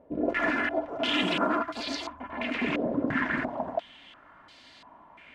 This is a friend's toilet, recorded in March 2008 from Nashville, Tennessee, United States, using a Zoom h4 and a set of Cad M179 studio condensers.